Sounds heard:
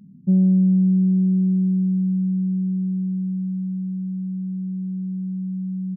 bass guitar, guitar, plucked string instrument, musical instrument, music